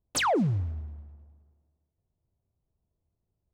I Created sound in SYNTH1 (VSTi)
TELL ME IN COMMENTS, WHERE USED MY SOUND :]
blaster, effect, fiction, game, gun, laser, movie, science, sci-fi, sf, sound, space, star, synth, wars